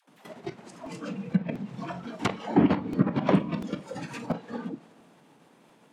This is a field recording take inside a boat during a trip to Brazil in the atlantic ocean